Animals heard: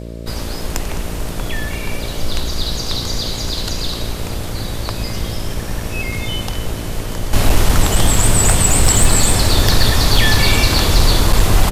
Black-and-white Warbler, Magnolia Warbler, Ovenbird, Wood Thrush